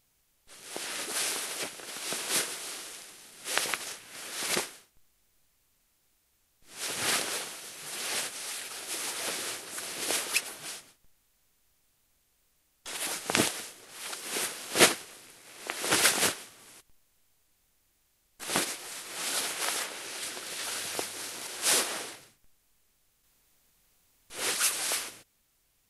Clothing Rustle Acrylic